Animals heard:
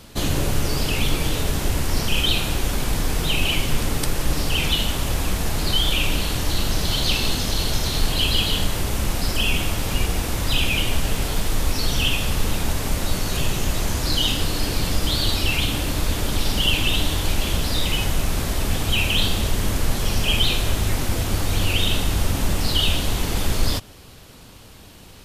Black-and-white Warbler, Mourning Warbler, Ovenbird, Red-eyed Vireo